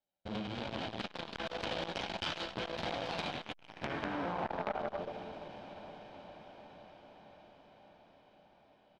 Creole Guitar (Guitarra Criolla) in Dm
Creole music is the music of the coast of Peru, It is influenced by Spanish music. The Guitar and The Cajon Peruano are the pillars of this musical genre. The style is unique and rich in lyrics, rhythms and musical skill.
guitarra, music, peruana, criolla, musica, creole